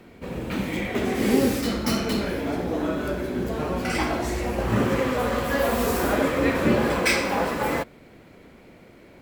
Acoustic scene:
cafe